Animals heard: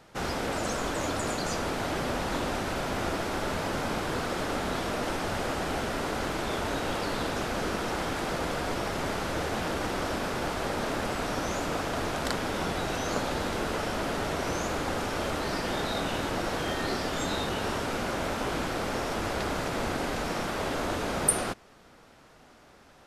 Buff-throated Saltator, Rufous-breasted Wren, Rufous-capped Warbler, White-eared Ground-Sparrow